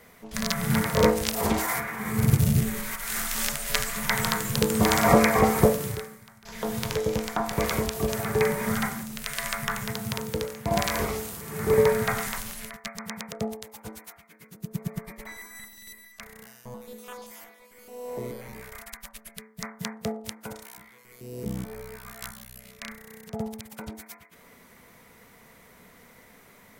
Sound of vinyl transients going through a frame drum resonator in kaivo...